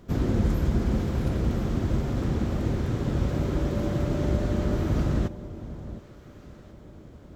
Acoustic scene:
subway